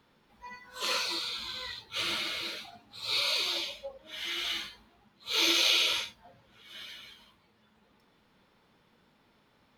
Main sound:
sigh